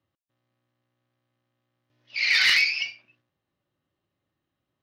Sonido de frenos de un carro